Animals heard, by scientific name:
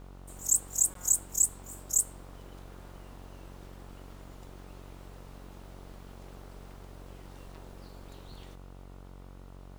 Pholidoptera aptera